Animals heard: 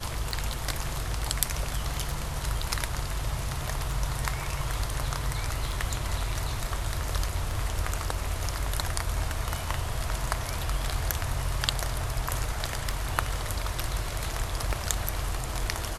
Northern Cardinal